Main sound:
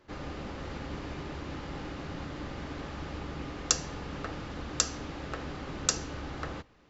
valve